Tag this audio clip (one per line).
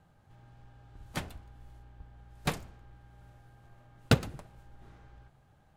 hit
plastic